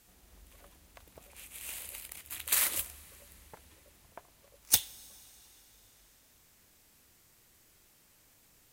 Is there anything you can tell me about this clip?
SonicPostcard WB Emma
Here's the SonicPostcard from Emma, all sounds recorded and composition made by Emma from Wispelbergschool Ghent Belgium